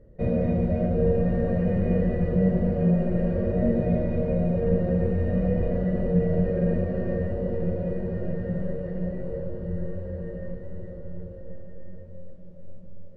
UNEASY MUSIC
DISTORTED, SUSPENSE, TERROR, SOUNDTRACK, UNEASY, HORROR, EVIL